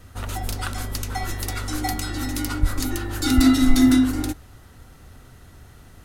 zAlp 14 melken 2
sound of milking a cow in a barn in switzerland on an alp, recorded with a Zoom H4n in 2014
mechanicalmilker, fffkkkttt, cowmilking, melkmaschine, milkingmachine, alp